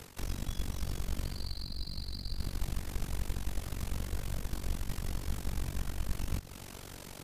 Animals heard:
Blackburnian Warbler, Hermit Thrush, Nashville Warbler, Pine Warbler